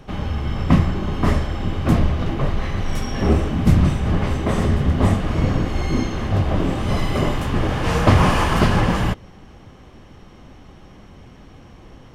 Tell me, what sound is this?
train-ride-edited-one-station
Birmingham New Street to Five Ways station on the London Midland commuter train.
H2 Zoom front mic on seat pointing up to catch ambient sound, wind shield.
field-recordings, street-sounds, uk